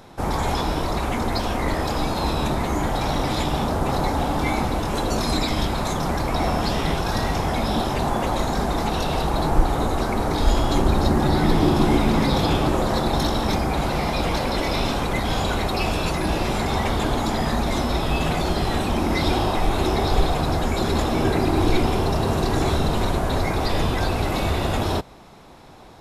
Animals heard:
Red-winged Blackbird, unidentified bird